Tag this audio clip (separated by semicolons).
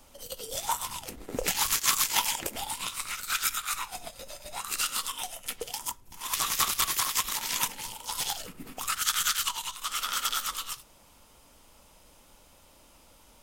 bathroom; cleaning; CZ; Czech; Panska; teeth